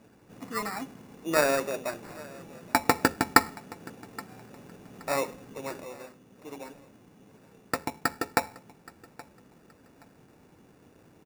knocking on door
someone knocking on a door softly and then more intensely.
door, foley, knock, knocking